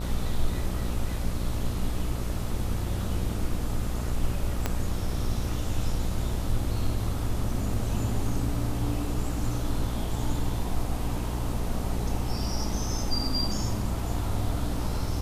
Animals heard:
Black-capped Chickadee, Black-throated Green Warbler, Blackburnian Warbler, Northern Parula, White-breasted Nuthatch